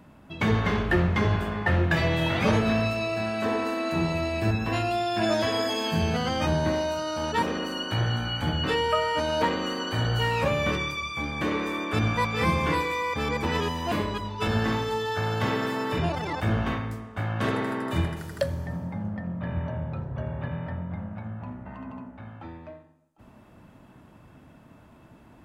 Passion Tango with fascinating rhythm and a strong character.
It will be good for films, advertisings, multimedia projects, podcasts.
Thank you for listening
Thank you for your support!
My Life Is Music
love, energetic, accordion, dance, latin, piano, tango